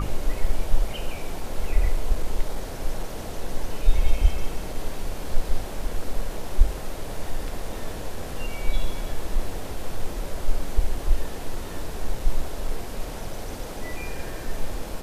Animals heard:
American Robin, Wood Thrush